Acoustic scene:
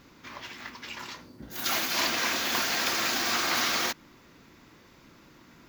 kitchen